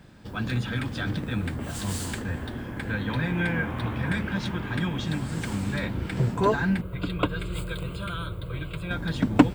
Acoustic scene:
car